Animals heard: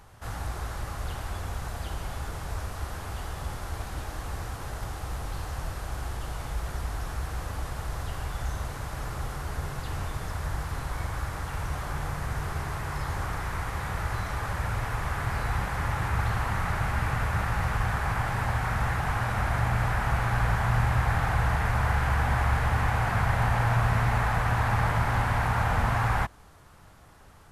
unidentified bird